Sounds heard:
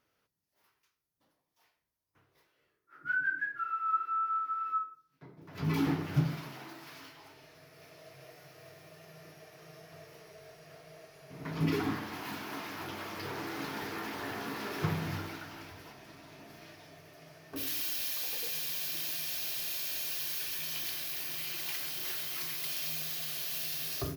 running water, toilet flushing